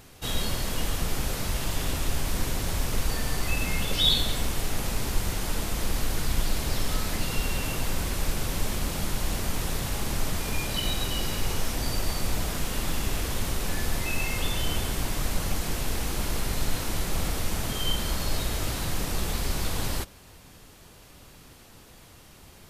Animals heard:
Black-throated Green Warbler, Blue-headed Vireo, Common Yellowthroat, Hermit Thrush, Red-winged Blackbird